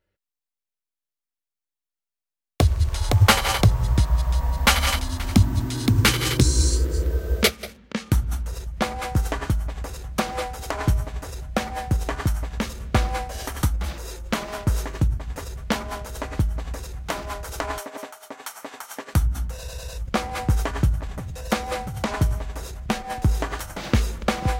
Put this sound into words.
Blame The Kush
I love kush...and beats that are at 87 BPM and sound like this!
87, beat, bitcrush, bpm, dnb, dub, electronic, good, hip, hop, kit, kush, rap, snickerdoodle